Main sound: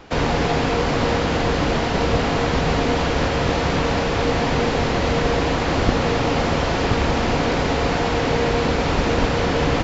fan